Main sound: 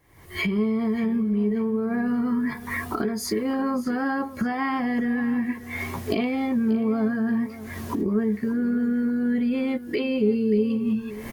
sigh